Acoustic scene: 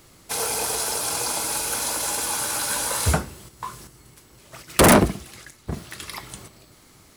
kitchen